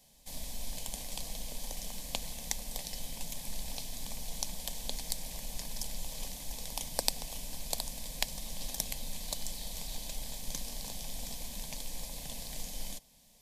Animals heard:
Ovenbird